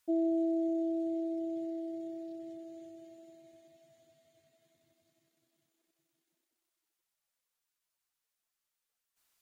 Dist sng E 1st str
E (1st) string.
distorted, single, strings